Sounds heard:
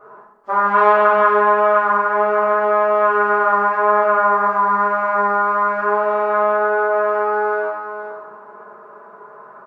trumpet, brass instrument, musical instrument, music